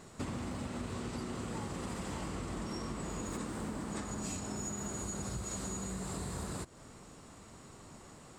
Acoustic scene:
street